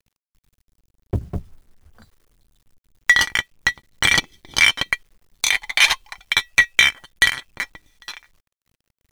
I recorded the sound of some bottles clinking together for a project I'm working on, and thought someone else might find it useful too!